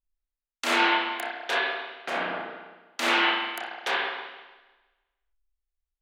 Glitch beat loop
Processed Beat loop 100bpm. Glitchy, dark and a metallic. Falls behind beat intentionally.
Beat, Dark, Glitch, Industrial, Loop, Trance